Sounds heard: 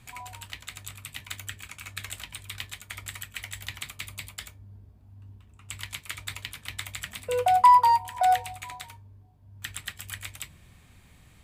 keyboard typing, phone ringing